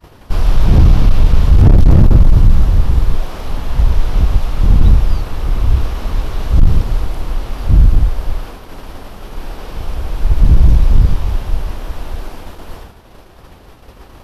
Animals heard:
Hawaii Amakihi